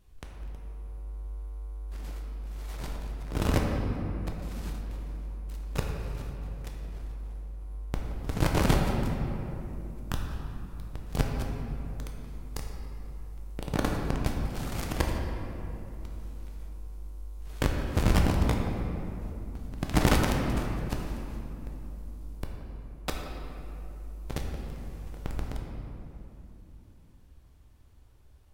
A sequence that reproduces the sonic signature of noisy audio equipements like turntables or any other noisy/creaky piece of gear. Created on a Roland System100 vintage modular synth.
hum, noise, vinyl-scratch, audio-equipment